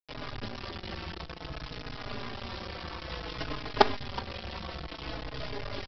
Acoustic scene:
crowded indoor